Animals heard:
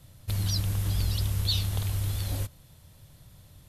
Hawaii Amakihi